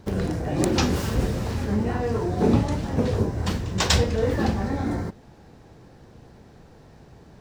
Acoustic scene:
crowded indoor